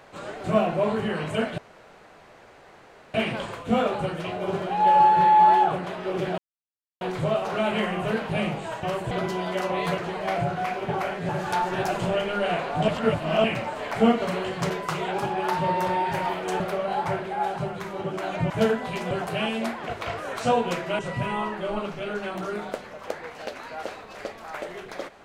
4-H Club Lamb Auction, Santa Cruz County Fair
4-H Club Lamb Auction, 2021 Santa Cruz County Fair, California
4-H, animal, auction, auctioneer, barker, barn, bid, bidding, California, charity, county-fair, cowboy, exhibition, fairgrounds, farm, farmer, field-recording, herder, husbandry, lamb, livestock, market, meat, mutton, ranch, rancher, sale, sheep, youth